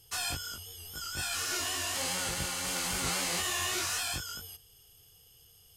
A squeeky, worbly, industrial sound.
machinery, factory, mechanical, squeeky, noise, industrial, weird, robotic, robot, machine